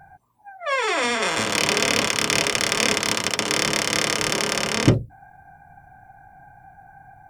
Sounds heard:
squeak, door, wood, domestic sounds and home sounds